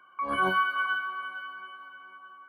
game button ui menu click option select switch interface